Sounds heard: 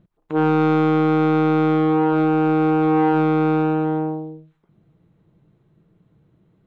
wind instrument and woodwind instrument, musical instrument, music